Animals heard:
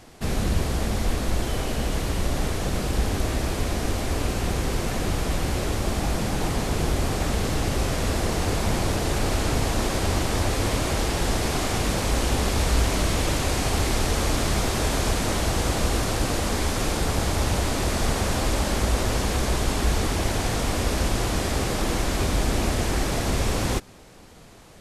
unidentified bird